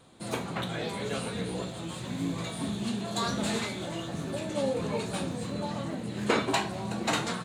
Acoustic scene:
restaurant